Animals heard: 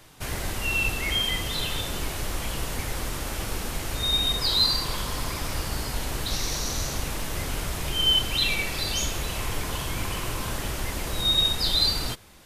Hermit Thrush, Pacific-slope Flycatcher